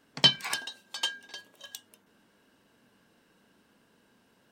Clink of bottles of spirit.